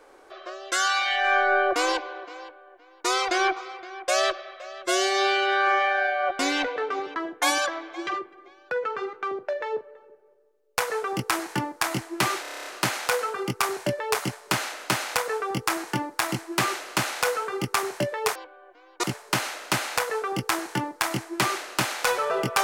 Funk Jams
A small funk-inspired fragment of a larger song, good for introductions. Made with Garageband
Electro, Funk, Kick